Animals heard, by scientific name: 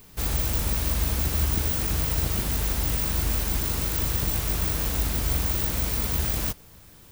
Poecilimon ornatus